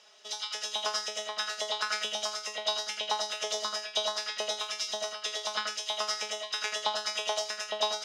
Banjo ish
a banjo like sound with some delay added